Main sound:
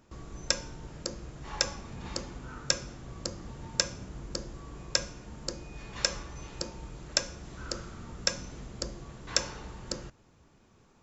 valve